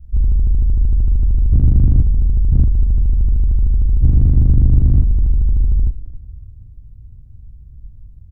Motor Engine 1
A fake motor engine sound. This one was created by looping a bit of the first 'Base Drum' sample in AudioSauna's "Back to 808s" percussion pack. This was the result.